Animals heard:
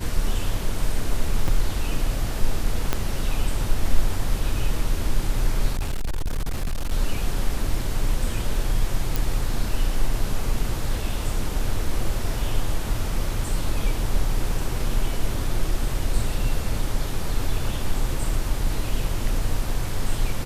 Ovenbird, Red-eyed Vireo